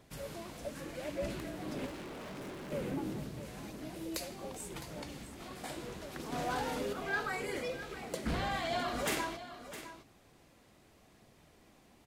village morning mellow close activity voices kids chickens steps Uganda, Africa
chickens, morning, steps, voices